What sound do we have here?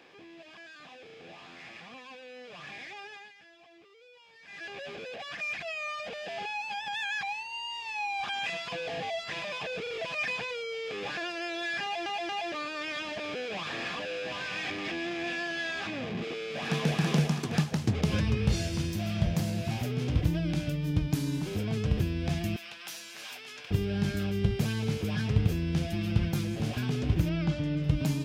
Backward Guitar Riff 1
1973 Fender Stratocaster guitar recorded thru 1972 Marshall Plexi head mic'd with a Sennheiser 421 through a Spectra Sonics 110 Mic Pre compressed with Urei LA-3 and recorded on a 2" Analog 3M 24-track recorder at 30IPS. Artist is Ajax